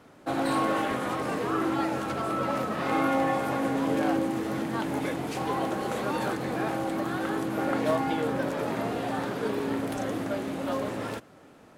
130822- piazza s. marco arrival
... just arriving from Lido ...
recording, venezia, italia, field, piazza